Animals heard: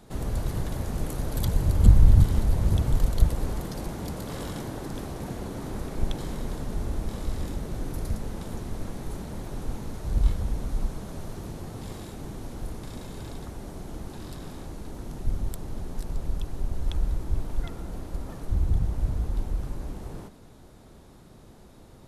Canada Goose